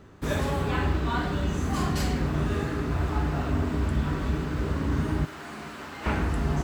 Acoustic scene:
restaurant